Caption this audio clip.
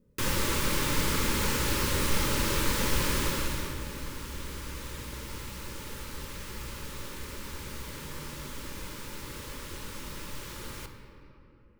Horror scary ghost low-mid
drone, horror, Mood, soundscape, tone